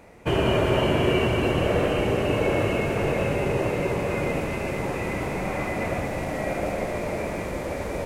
Low Approach F
Airliner flying low over a rural area at night.
These are the FRONT channels of a 4ch surround recording.
Recorded with a Zoom H2, mic's set to 90° dispersion.
4ch, aeroplane, aircraft, airliner, airplane, aviation, field-recording, flight, fly, flying, jet, loud, night, over, pass, plane, surround